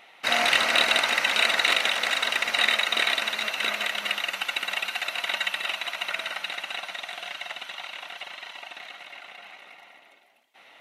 Fein angle grinder 230mm (electric) turned on, running freely and slowing down.